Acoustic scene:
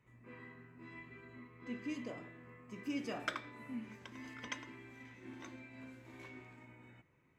cafe